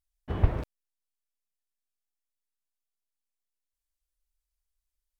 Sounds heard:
fireworks, explosion